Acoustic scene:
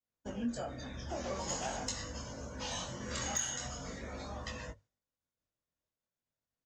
restaurant